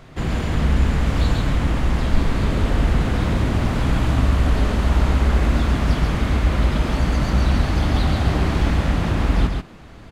Birds, traffic.
20120326